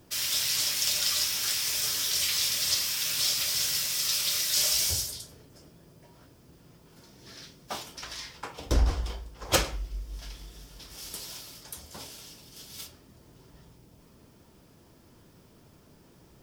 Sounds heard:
running water, window open close